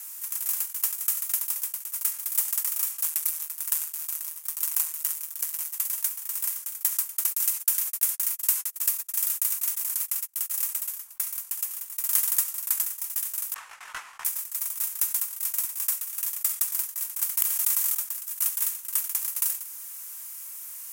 This sample is part of the "Space Drone 3" sample pack. 1minute of pure ambient space drone. Short small noisy bursts. Quite minimal.
space, ambient, drone, reaktor, soundscape